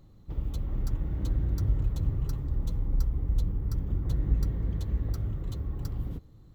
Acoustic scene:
car